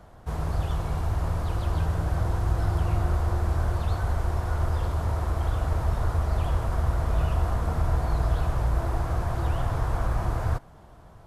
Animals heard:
American Crow, Red-eyed Vireo